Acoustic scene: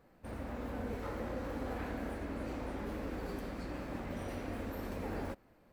subway station